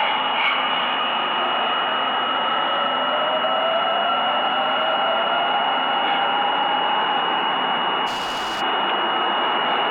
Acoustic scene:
subway station